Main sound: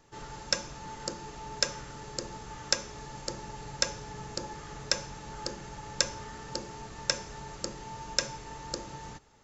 valve